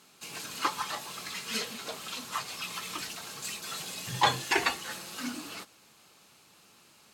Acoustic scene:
kitchen